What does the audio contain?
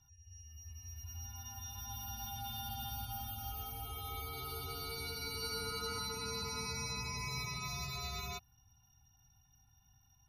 Metallic angel drone
drone, metallic, sci-fi